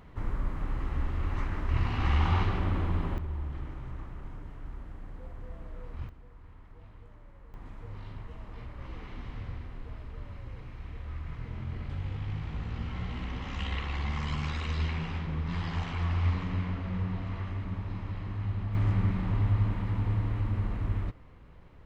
Morning in Aarhus city center
Aarhus is the second-largest city in Denmark, a seaside and university town. This track was recorded early in the morning in the city center, using two WL183 microphones from Shure, a FEL preamp into the R-09HR recorder. I tried to record some seagulls, but then the cleaning of the pavements started.
aarhus, city, denmark, field-recording, morning, town